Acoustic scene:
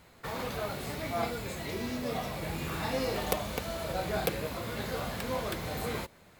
crowded indoor